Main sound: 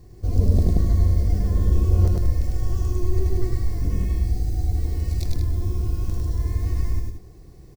mosquito